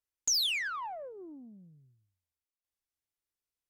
EH CRASH DRUM11
electro harmonix crash drum
crash, drum, electro, harmonix